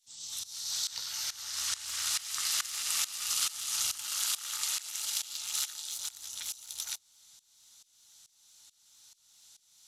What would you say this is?
Opening soda can
a recording of me opening a soda can including the fizzing
Recorded with Sony HDR PJ260V then edited using Audacity